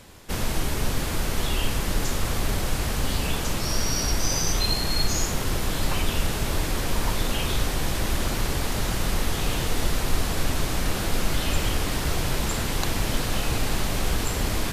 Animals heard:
Black-throated Green Warbler, Red-eyed Vireo